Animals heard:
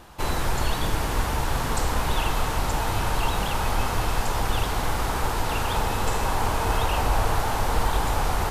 Black-throated Blue Warbler, Red-breasted Nuthatch, Red-eyed Vireo